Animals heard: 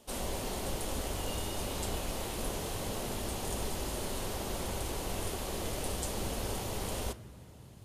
Hermit Thrush